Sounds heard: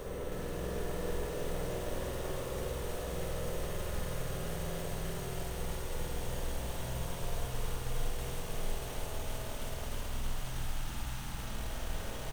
cricket, insect, wild animals, animal